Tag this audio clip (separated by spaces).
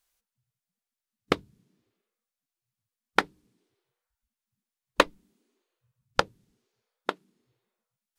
hand clap